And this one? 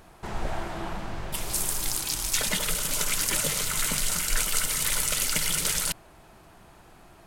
hose pouring into a bucket
hose, water, outside